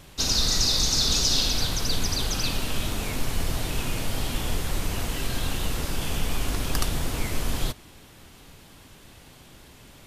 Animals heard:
American Robin, Ovenbird, Red-eyed Vireo